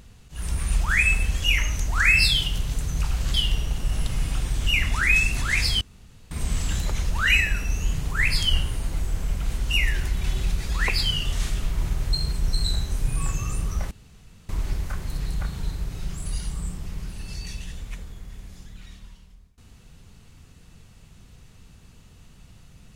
Pajaros Mazunte
I´ve recorded this birds in Mazunte,Oaxaca, México. I´ts a jungle near the beach.
It has been recorded with a M-audio digital recorder in 2011.
birds, field-recording, Rare, jungle